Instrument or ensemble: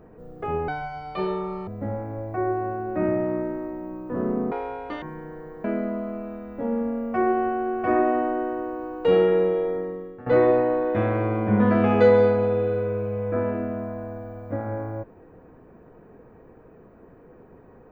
solo piano